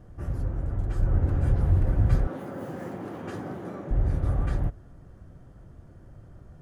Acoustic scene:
car